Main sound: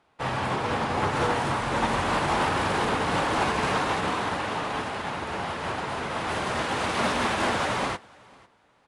bus